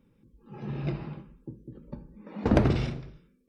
Moving a wooden chair on a wooden floor.
{"fr":"Chaise en bois 1","desc":"Déplacement d'une chaise en bois sur du parquet.","tags":"chaise bois meuble bouger déplacer"}